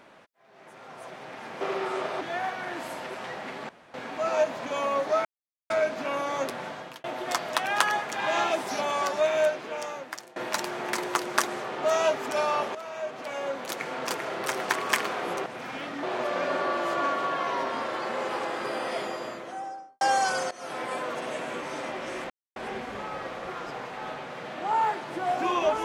This was recorded at the Rangers Ballpark in Arlington on the ZOOM H2. Crowd chanting, "Let's Go Rangers!" to the organ. Some booing.